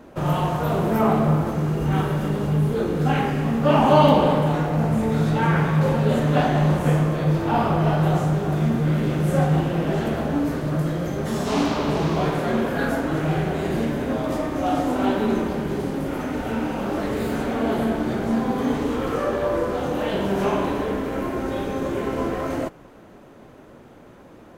Ranting Guy With Saxophone
Underground subway platform recording. A man is ranting and making guttural noises for the first half. Someone audibly tells him "go home", and the man lets out a final gawp. As he leaves, a street performer with saxophone mockingly plays some Bach.
Recorded with an Edirol R-09.
subway, howling, male, field-recording